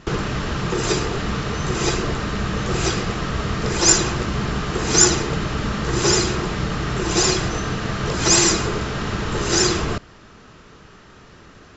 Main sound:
slide rail